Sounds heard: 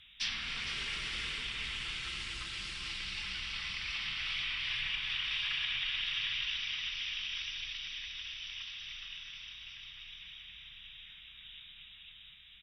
frying (food), domestic sounds and home sounds